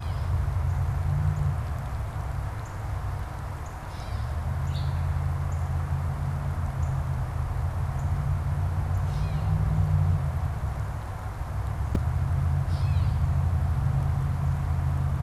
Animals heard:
Gray Catbird, Northern Cardinal